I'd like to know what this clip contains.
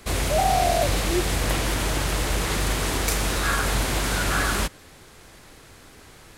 gentle breeze 3
Gentle Breeze
All the best.
Dharmendra Chakrasali
Field-Recording, Farm, Atmosphere